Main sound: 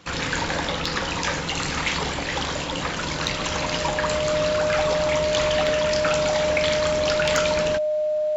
pump